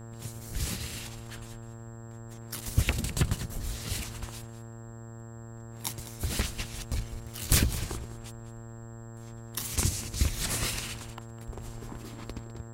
A recording of page turns and riffles. Recorded right up near the grille of the mic so perhaps not the most natural sounding recording out there. 80hz high-pass filter was applied with a 12db an octave slope. Normalized to -3db.
Signal Chain: CAD E100S and a Focusrite Scarlett 2i2.